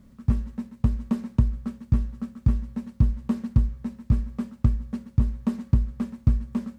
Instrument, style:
drum kit, rock